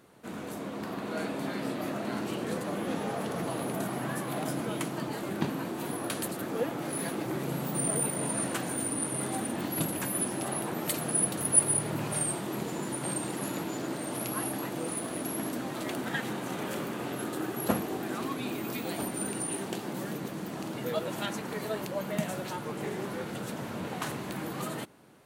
Sound Walk 3 LHS
Helicopter, Talking, Cars Braking, Footsteps, A Car Door Closing, an AC Unit, A locker door being opened and closed and a backpack being zipped up in the Soundscape of Loyola High School's Malloy Commons
A, AC, Braking, Car, Cars, Closing, Door, Footsteps, Helicopter, Talking, Unit, backpack, being, closed, locker, opened, up, zipped